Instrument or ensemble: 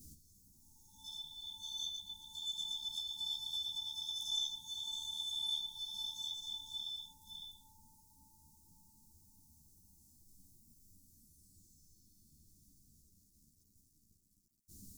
vibraphone